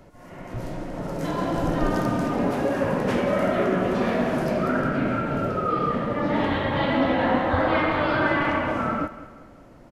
Greenwich Foot Tunnel 1
A recording made in Greenwich Foot Tunnel
ambience, field-recording, London, tunnel, underground, zombies